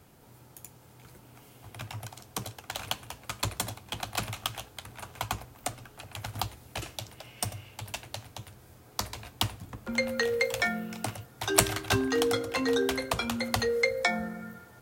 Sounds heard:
keyboard typing, phone ringing